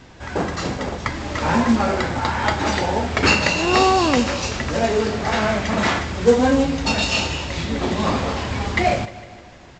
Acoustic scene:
restaurant